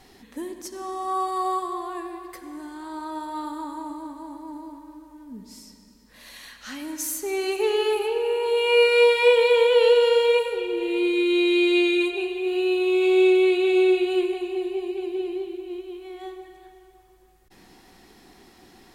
Female vocal (test)
Short recording of me, singing a line while I test out Ardour and play around with the (terrible) built-in effects on my Edirol UA4FX.
Mic used: C3 Behringer
Program: Ardour (Linux)
Interface: Edirol UA4FX
reverb-madness, whimsical